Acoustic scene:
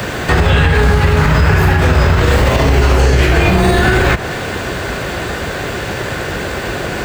restaurant